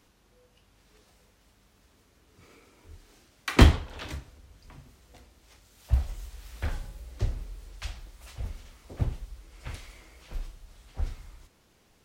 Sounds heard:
footsteps, window open close